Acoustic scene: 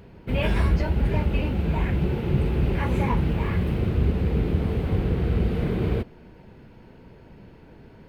subway